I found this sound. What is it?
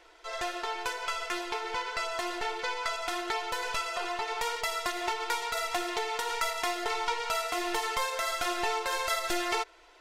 key arp loop 135
cool arp synth
arp, arpeggiated, arpeggio, synth, synthesizer